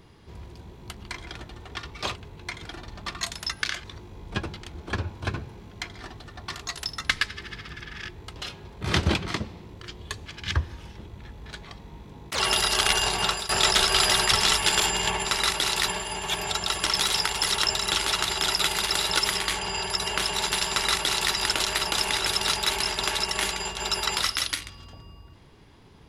Linnanmäen peliautomaatti 1970-luvulta. Yksikätinen rosvo (Aristocrat Olympia). Mekaaninen peli. Kolikoita raha-aukkoon, vetoja kahvasta. Lopussa iso voitto, kilinää, ja kolikot putoavat kaukaloon.
Paikka/Place: Suomi / Finland / Helsinki, Linnanmäki
Aika/Date: 21.04.1975
Finnish-Broadcasting-Company, Uhkapeli, Suomi, Game, Lever-pull, Yle, Rahapeli, Coin, Gamble, Soundfx, Laite, Raha, Field-Recording, Tehosteet, Kolikot, Device, Automaatti, Laitteet, One-armed-bandit, Yleisradio, Pelaaminen, Gambling, Raha-automaatti, Machine, Money, Arcade-game, Slot-Machine, Peli, Jackpot, Finland